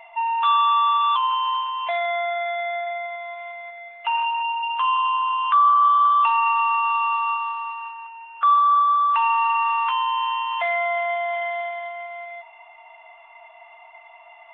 An attention tone commonly play in most Indonesian train station just before departure of a train